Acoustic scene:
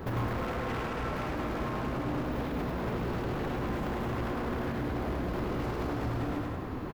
subway station